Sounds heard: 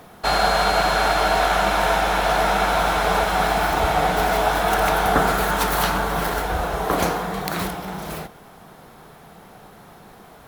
bell ringing, coffee machine, footsteps, vacuum cleaner